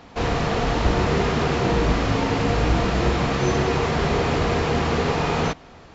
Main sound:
fan